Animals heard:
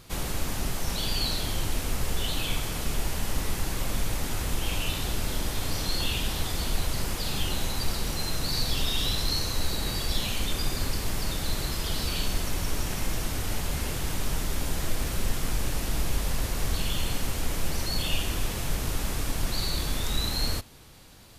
Eastern Wood pewee, Ovenbird, Red-eyed Vireo, Winter Wren